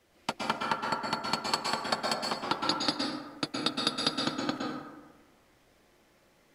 tap hammer small piece of metal gentle hits